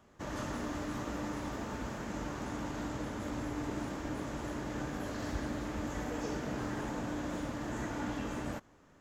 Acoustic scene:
subway station